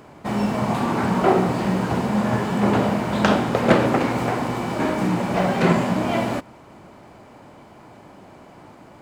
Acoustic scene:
cafe